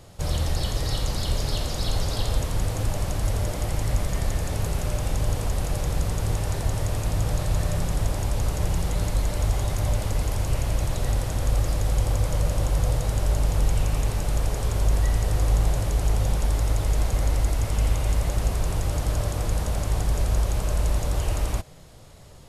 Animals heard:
Ovenbird